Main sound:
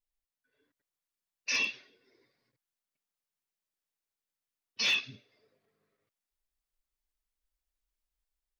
sneeze